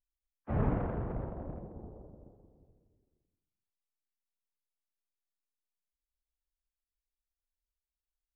Synthesized Thunder 02
Synthesized using a Korg microKorg
weather, synthesis